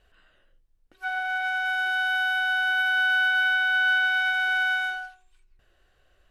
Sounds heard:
wind instrument and woodwind instrument, musical instrument, music